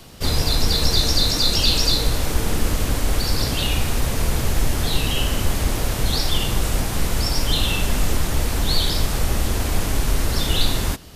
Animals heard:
Ovenbird, Red-eyed Vireo